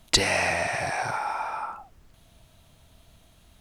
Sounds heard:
whispering, human voice